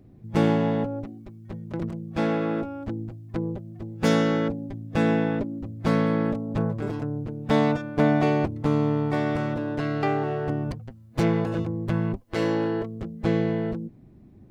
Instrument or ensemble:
acoustic guitar